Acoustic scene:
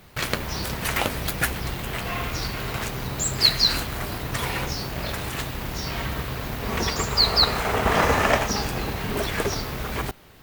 park